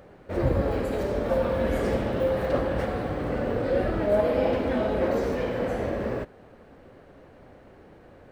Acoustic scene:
crowded indoor